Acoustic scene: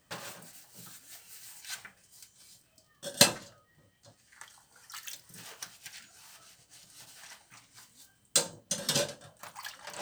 kitchen